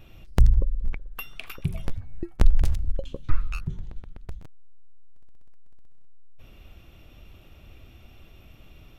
doggy glitch
lowercase minimalism quiet sounds
lowercase, minimalism, quiet, sounds